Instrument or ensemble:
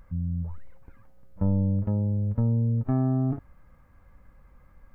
electric guitar